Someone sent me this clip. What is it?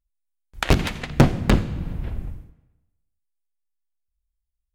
Explosive 1 v1 [DOD 130303]
army, artillery, attacking, bang, counter-strike, damage, destruction, destructive, explosion, explosive, gun, guns, kaboom, military, shot, tank, tnt, weapon